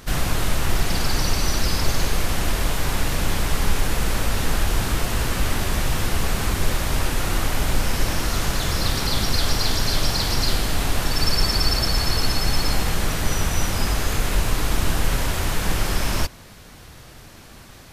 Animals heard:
Black-throated Green Warbler, Dark-eyed Junco, Ovenbird